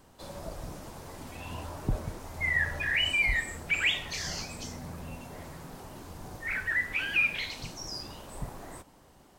Birds Tree Forest Mastered Natural
Recorded Zoom H1N with Rode mic
Edited: Adobe + FXs + Mastered